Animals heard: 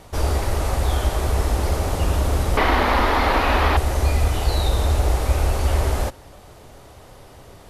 Red-winged Blackbird, unidentified bird